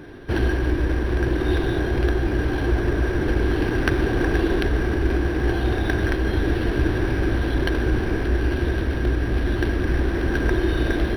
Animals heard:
Black-capped Chickadee, Red-eyed Vireo